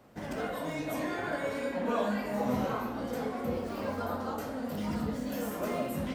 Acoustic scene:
crowded indoor